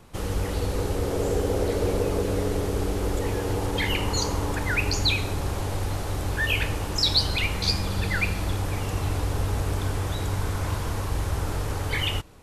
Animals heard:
Gray Catbird